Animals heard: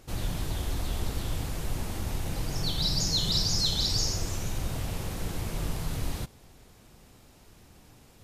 Common Yellowthroat, Ovenbird